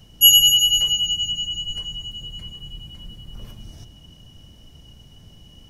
toaster oven ding
Single alarm ding from a toaster oven.